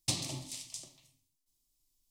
Recording of a variety of pieces of wood falling onto other pieces of wood. Was originally recorded for smashing sound effects for a radio theater play. Cannot remember the mic used, perhaps SM-58, or a small diaphragm condenser; but it probably went through a Sytek pre into a Gadget Labs Wav824 interface.
wood, clean